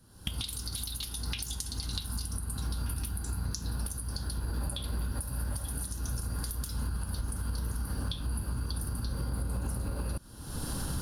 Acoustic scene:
kitchen